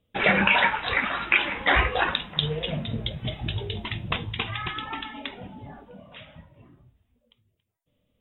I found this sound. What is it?
An old sound I discovered cut from a video recording of a play. Audience is heard clapping, cheering, and whistling.
cheer, clapping, play, whistle, clap, audience, adults, cheering